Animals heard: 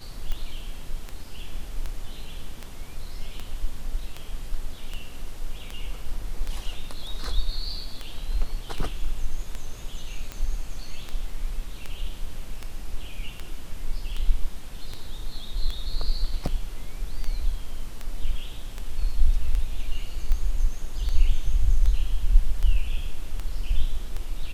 Black-and-white Warbler, Black-throated Blue Warbler, Eastern Wood pewee, Red-eyed Vireo